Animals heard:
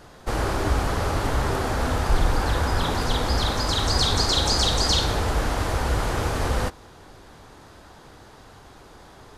Ovenbird